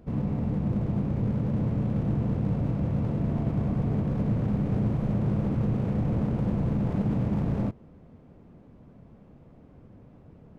jf Gome Drum
An ambient orchestral drone, builds to a vista.